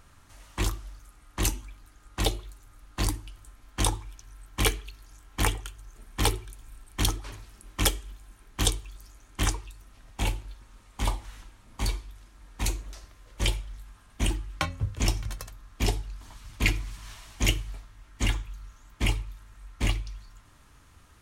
Descaling Espresso Maker
descaling my espresso maker. Weird sound!
descaling, drip, drips, plop, rhythm, splash, water, watery, wet